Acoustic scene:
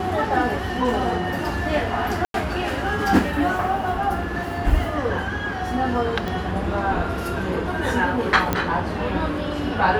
restaurant